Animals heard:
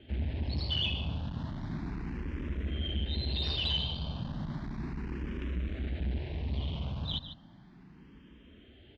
Red-eyed Vireo